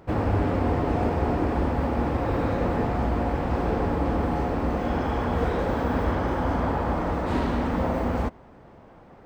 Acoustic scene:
subway station